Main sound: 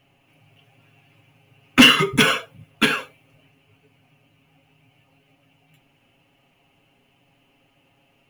cough